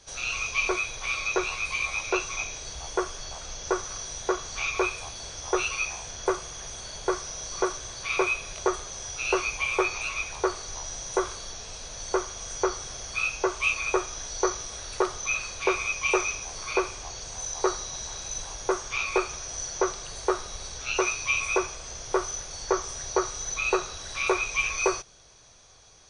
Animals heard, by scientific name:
Boana albomarginata, Boana faber, Phyllomedusa distincta